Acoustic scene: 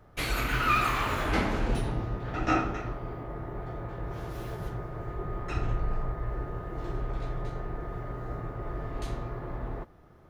elevator